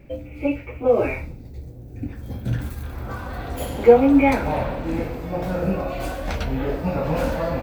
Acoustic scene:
elevator